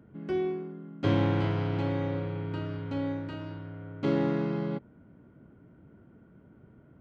Grabado a través de un DAW y tocado en un piano, usada para un tema de hip hop, también se grabó una copia igual usando un microfono para usarla en el proyecto final.
Hiphop, Piano, Rap